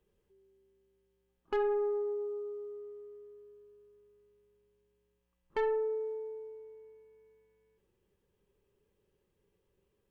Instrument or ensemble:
electric guitar